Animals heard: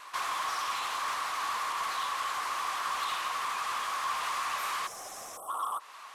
Red-eyed Vireo